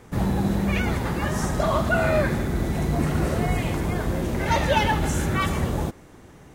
Halloween Street02
Hamilton Park is an old neighborhood just beyond the city limits of a mid-sized Pennsylvania town. It feels suburban but the houses are close together, which makes it ideal for trick-or-treaters.
This recording is a portion of the street sounds of Halloween night. I slung a small stereo mic out of the third story window on the street side of my house. With the stereo field oriented up and down the street it's possible to hear groups of children (and cars) traveling for several blocks.
There are people handing out treats at the house I'm in, the house directly across the street, and several nearby houses, but talking and other sounds from the people directly below are greatly attenuated by porch roofs. The loudest voices are heard from people in the street just in front of the house.
I used the supplied "T" stereo mic on a three-foot long boom propped out the window. There was very little wind, fortunately, as the gain was just about full up.